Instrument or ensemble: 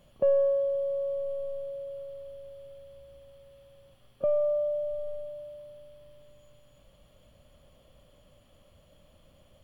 electric guitar